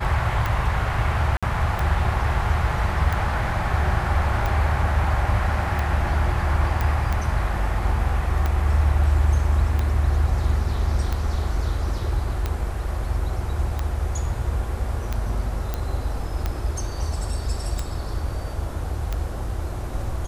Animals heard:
Downy Woodpecker, Ovenbird